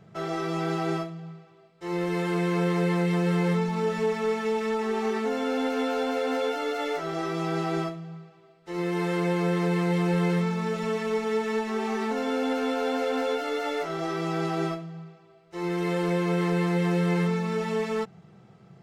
HH140 Strings
A String Pad from a recent track; at 140BPM.